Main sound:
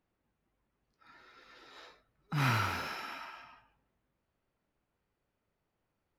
sigh